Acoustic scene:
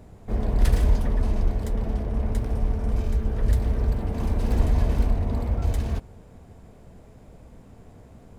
bus